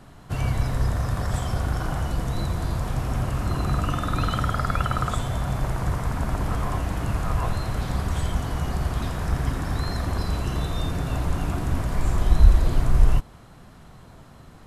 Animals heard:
Black-capped Chickadee, Common Grackle, Eastern Phoebe, unidentified bird